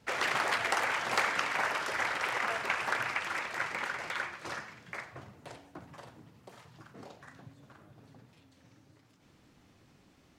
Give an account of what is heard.
Applause, huge, thunderous
An amalgamation of several other applause tracks to give the impression of a much bigger audience going crazy with cheering and some foot stamping.
Recorded on Marantz PMD661 with Rode NTG-2
applause, audience, enthusiastic, huge, people, thunderous